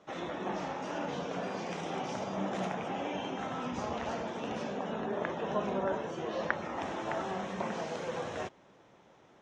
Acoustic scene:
crowded indoor